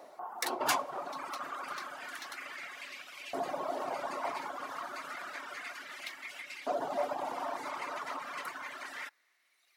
turning on a dryer